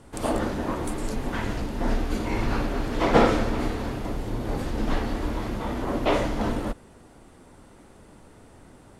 Otis Elevator Running
elevator, lift, machine